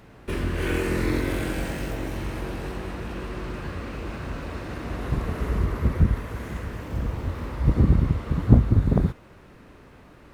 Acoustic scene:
street